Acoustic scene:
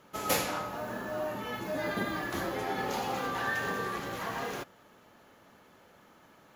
cafe